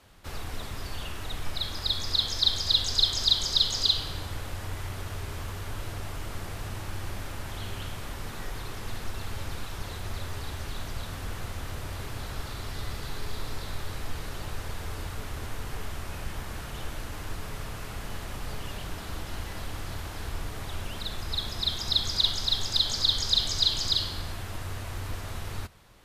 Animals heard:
Ovenbird, Red-eyed Vireo